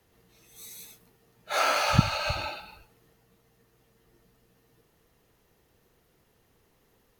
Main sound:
sigh